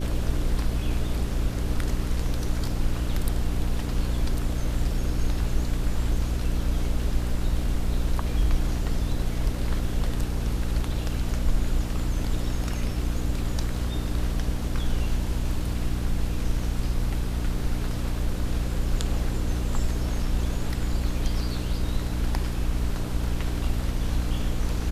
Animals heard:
Black-and-white Warbler, Common Yellowthroat, Red-eyed Vireo